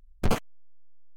Equip - [Rpg] 1
arm, ct, efx, equip, free, fx, game, game-sfx, put-on, rpg, sfx, sound-design, sound-effect